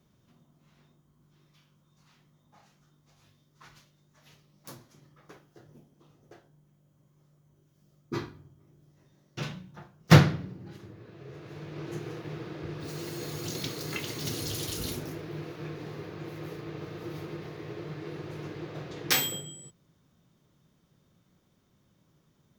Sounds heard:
footsteps, microwave, running water